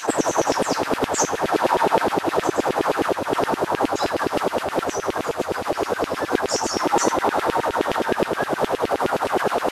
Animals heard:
Rufous-capped Warbler